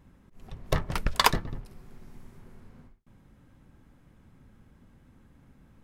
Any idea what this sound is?
Door, front, closing
A recording of a front door being closed.
ambient, Door, general-recording, foley, closing